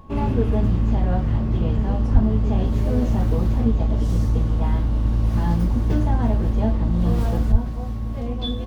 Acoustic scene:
bus